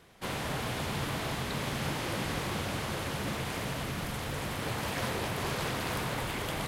Indian Ocean - closeup
Recorded at Kenya, Mombasa, Shanzu Beach on a windy day in July 2012. Sound of waves in a medium strength breeze, distinct gentle water splashing and occasional bird voices. XY stereo recording with mics placed on the coral rocks.
rumble, seaside, breeze, sea, field-recording, wind, beach, coast, shore, water, ocean, wave, waves